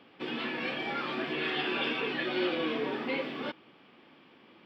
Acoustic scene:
park